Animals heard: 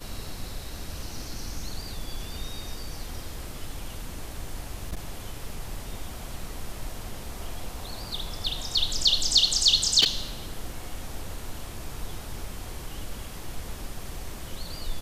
Black-throated Blue Warbler, Eastern Wood pewee, Ovenbird, Pine Warbler, Red-eyed Vireo, Yellow-rumped Warbler